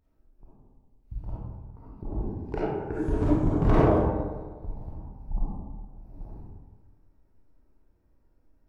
just shifting the mic around
object, shift